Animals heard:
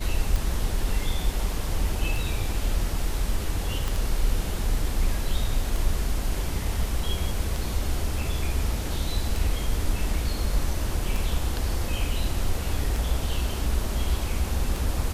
Red-eyed Vireo